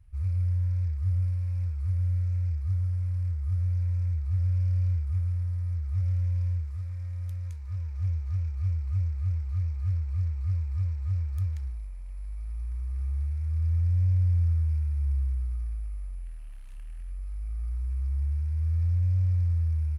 FX Vibration Tool LR
A very powerful vibration tool is recorded here.
Effects, Free, Recording, Vibrator